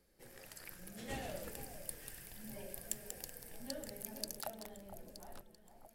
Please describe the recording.
This is the sound of a water fountain with a little bit of background noise.